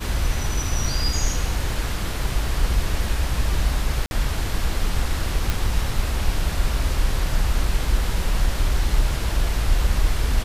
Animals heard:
Black-throated Green Warbler, Brown Creeper